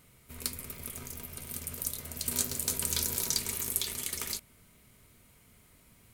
Tap Running & water draining in sink
A tap being turned on and off, with water draining at the end. Some handling noise in places, sorry about that. Has been recorded using a filter at 115Hz.
Sink, Tap, Bathroom